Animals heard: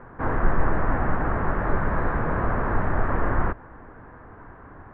Golden-crowned Kinglet, Mountain Chickadee